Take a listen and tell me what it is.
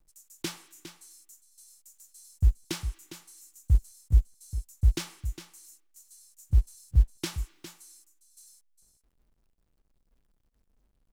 Taken from a our On road Bruce project, made to go along with a slap base line. Mixed nicely